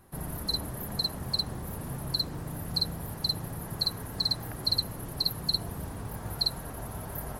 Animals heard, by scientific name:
Acheta domesticus